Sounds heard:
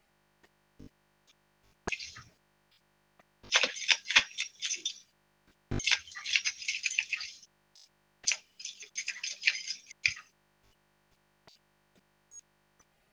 keychain